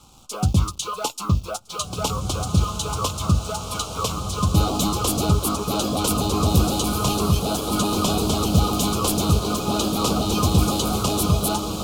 Retro Party Dance 80s 70s Funk Talkbox Synth Organ Drum Music Cinematic
120BPM
Cinematic, Funk